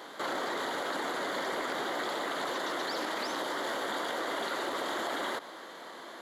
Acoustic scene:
park